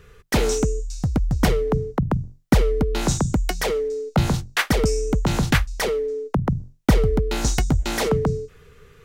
TechOddLoop2 LC 110bpm
Odd Techno Loop
loop, odd, techno